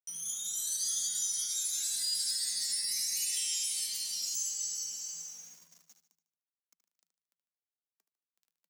chimes 6sec gliss up
Rising glissando on LP double-row chime tree. Recorded in my closet on Yamaha AW16-G using a cheap Shure mic.